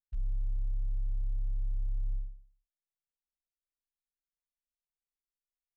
fake analog bass 1a
deep electronic bass sound
bass, electronic